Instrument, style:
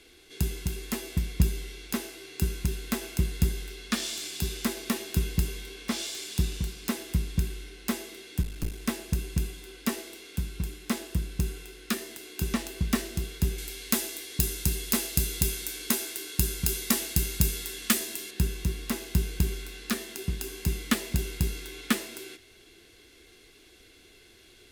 drum kit, rock